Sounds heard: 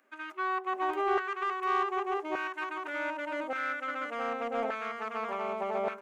wind instrument and woodwind instrument, musical instrument, music